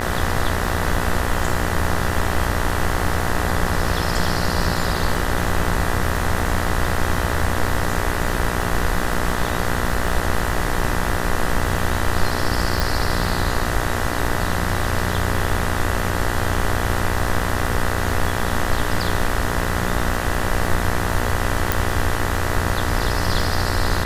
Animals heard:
Ovenbird, Pine Warbler